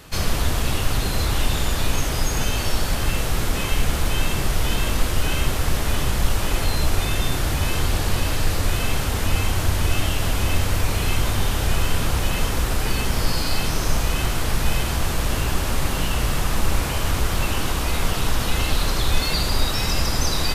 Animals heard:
Black-capped Chickadee, Black-throated Blue Warbler, Brown Creeper, Ovenbird, Red-breasted Nuthatch, Winter Wren